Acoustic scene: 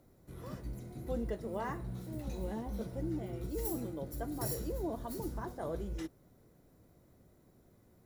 restaurant